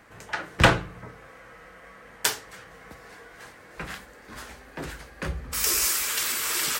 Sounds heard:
door open close, footsteps, light switch, running water